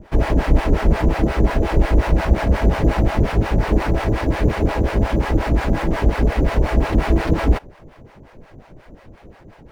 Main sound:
fan